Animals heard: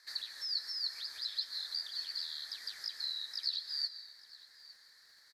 Eurasian Skylark